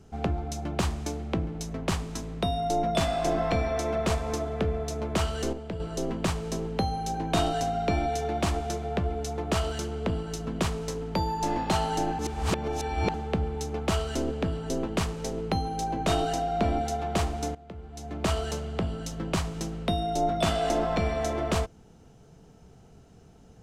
Nebula -techno house minitrack.110Bpm.